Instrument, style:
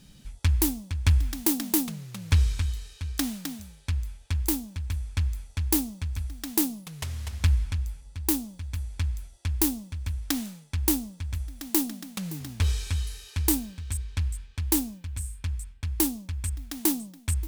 drum kit, rock